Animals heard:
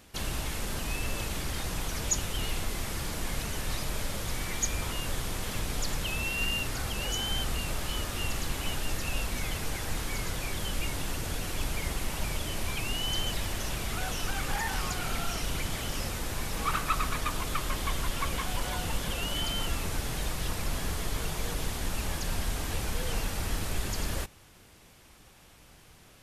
Blue-naped Mousebird